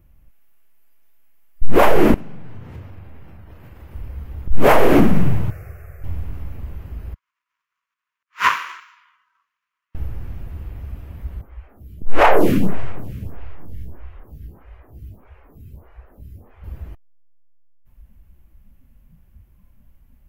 f Synth Whoosh 23
whooshes whoosh swoosh Gust
Gust, swoosh, whoosh, whooshes